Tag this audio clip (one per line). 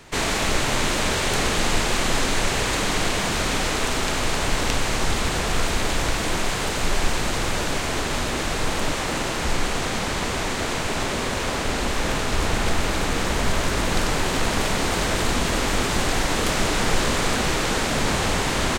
ambisonic
trees
leaf
sps200
blumlein
forrest
Soundfield
Sonosax
Wind
harpex